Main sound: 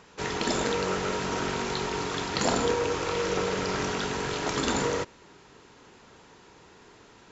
pump